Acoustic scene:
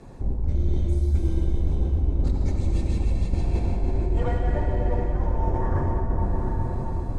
car